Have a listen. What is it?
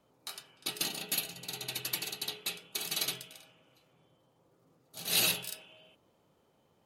Spring metal grind squeak
Sounds of metal squeaking grinding and a springy noise.
Have a great day!